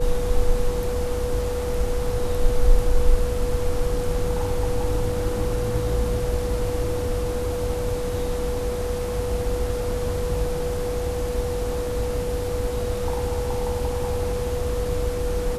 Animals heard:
Yellow-bellied Sapsucker, unidentified bird